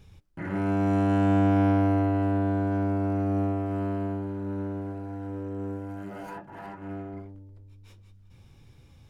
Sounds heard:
bowed string instrument, musical instrument, music